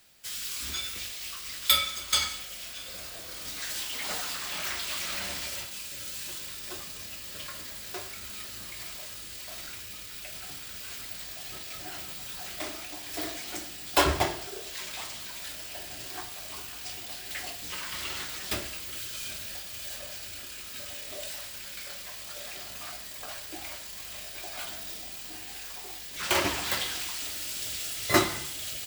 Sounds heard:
cutlery dishes, running water